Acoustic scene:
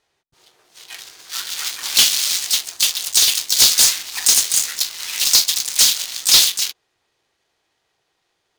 restroom